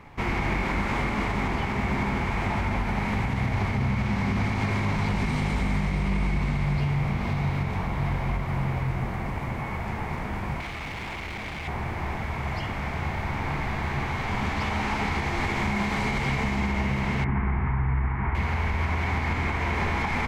Traffic busy urban street, distant birds - Auckland, New Zealand
Traffic on a busy urban street: cars, loud trucks, soft local birds. One-lane through street, traffic is constantly passing by, no cars stopping, honking, no voices.
Recorded in Auckland, New Zealand in October on a dry day.
ambience, field-recording, noise